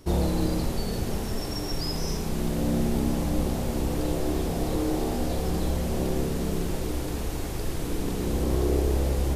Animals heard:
Black-throated Green Warbler, Ovenbird, Winter Wren